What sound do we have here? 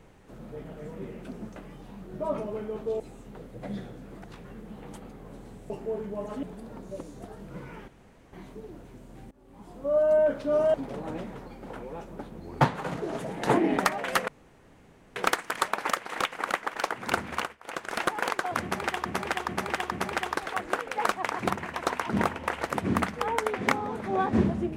Recorded here (during Semana Santa)are the sounds of a large float (pasos) being maneuvered through a tight corner in the small, twisted streets of old Cordoba, Spain.
"Holy Week (Spanish: Semana Santa) is one of the most important traditional events of the city. It is celebrated in the week leading up to Easter, and is one of the better known religious events within Spain. This week features the procession of pasos, floats of lifelike wooden sculptures of individual scenes of the events of the Passion. Some of the sculptures are of great antiquity and are considered artistic masterpieces, as well as being culturally and spiritually important to the local Catholic population. The processions are organized by hermandades and cofradías, religious brotherhoods. During the processions, members precede the pasos (of which there are up to three in each procession) dressed in penitential robes, and, with few exceptions, hoods. They may also be accompanied by brass bands." wiki-p